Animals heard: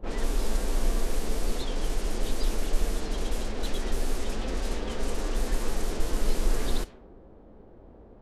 Hawaii Amakihi